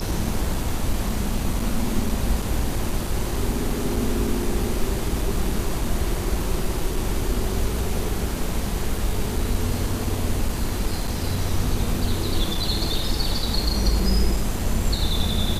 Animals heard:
Black-throated Blue Warbler, Brown Creeper, Ovenbird, Winter Wren